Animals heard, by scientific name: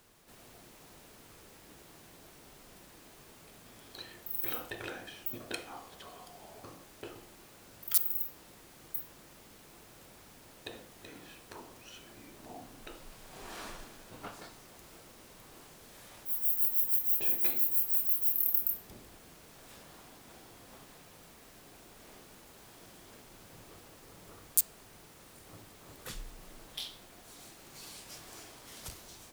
Poecilimon zwicki